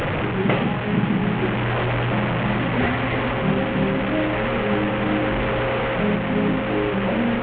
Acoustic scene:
cafe